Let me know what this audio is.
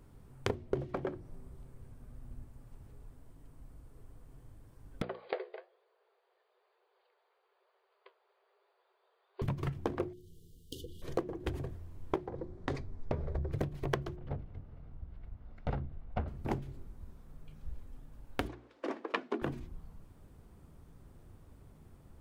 BOXES FALLING
Various instances of a box dropping and rolling a short distance.
created by needle media/A. Fitzwater 2017